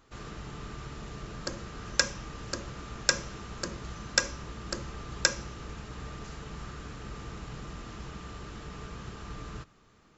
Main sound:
valve